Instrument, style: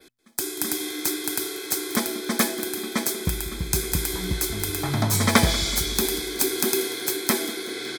drum kit, jazz